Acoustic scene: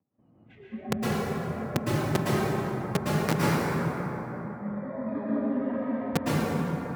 bus